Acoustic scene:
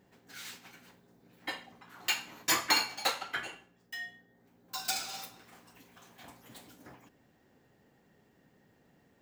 kitchen